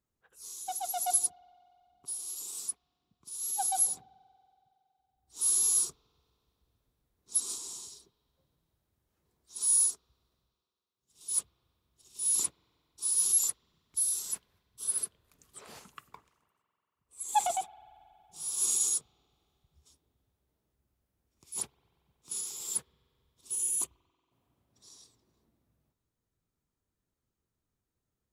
My dog Loba (mix of yorkshire and schnauzer). Recorded in Protools + Roland Quad Capture + AKG CK93 mic